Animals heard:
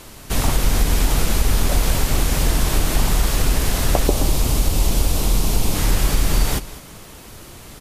Black-throated Green Warbler